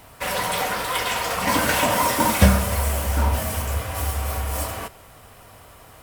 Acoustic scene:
restroom